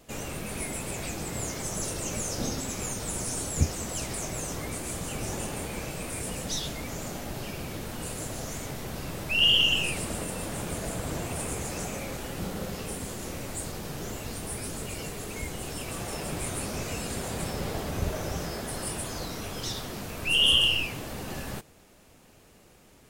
Sounds of birds singing.
As only the left channel had static, I removed it, duplicated the right channel and put it on the left.